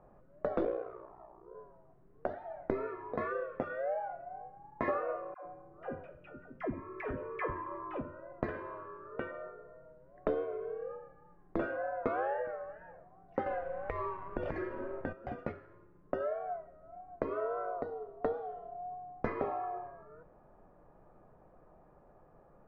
Two stainless steel bowls of different sizes were partially filled with water and knocked around to produce watery, springy, boingy sounds. Recorded in stereo using a Zoom H2 digital recorder. The sounds have been reversed in this file.